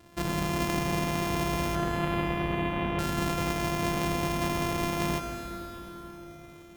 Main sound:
pump